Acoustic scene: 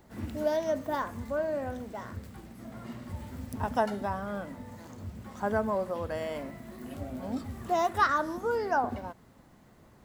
restaurant